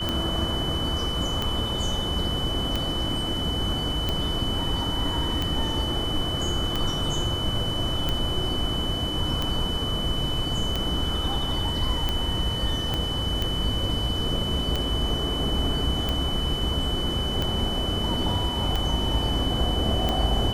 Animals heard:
Rufous-capped Warbler